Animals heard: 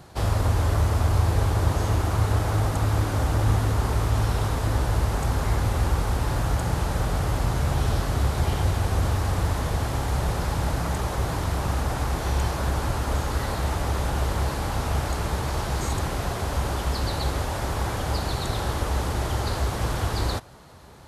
American Goldfinch